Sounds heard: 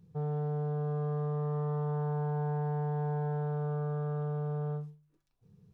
wind instrument and woodwind instrument, musical instrument, music